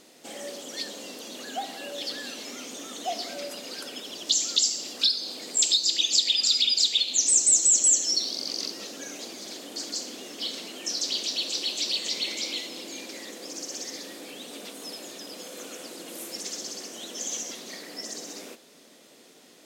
20180322.Clippy.XLR.pair.105
Test recording of forest ambiance with lots of birds singing (Warbler, Serin, Blackbird, Cuckoo, Azure-winged Magpie, among others). Clippy XLR EM172 Microphone Matched Stereo Pair (FEL Communications) into Sound Devices Mixpre-3. Recorded near Hinojos (Huelva Province, S Spain). Noise traffic at 4 km is perceptible
birds, field-recording, forest, gear, nature, south-spain, spring